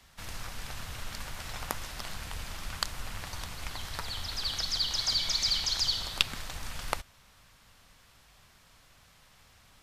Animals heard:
Ovenbird, Pileated Woodpecker